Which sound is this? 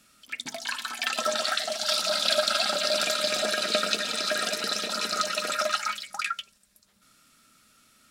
The sound of someone peeing into a toilet bowl
bathroom, pee, peeing, toilet, urination, urine, washroom